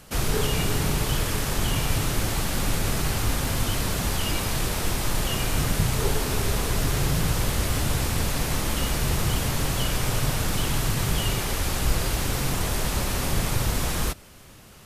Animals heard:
American Robin